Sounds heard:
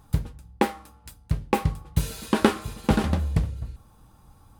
drum, drum kit, percussion, musical instrument, music